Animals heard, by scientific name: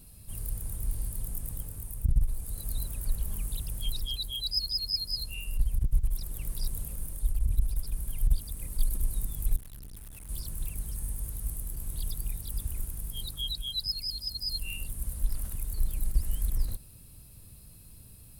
Decticus verrucivorus